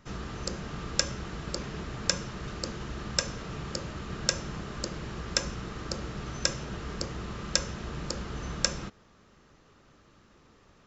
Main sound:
valve